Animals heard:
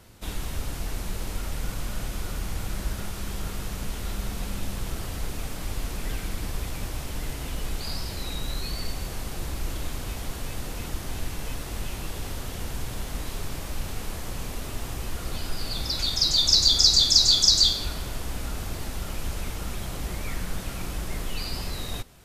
Eastern Wood pewee, Mourning Warbler, Ovenbird, Red-breasted Nuthatch